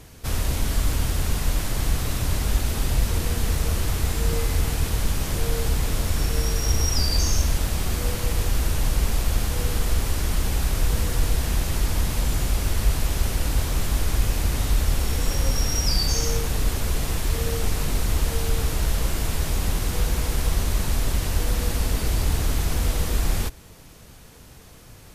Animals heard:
Black-throated Green Warbler